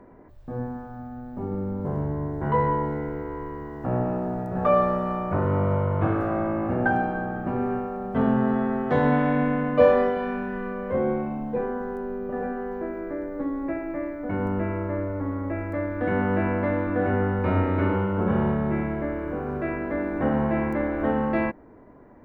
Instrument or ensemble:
solo piano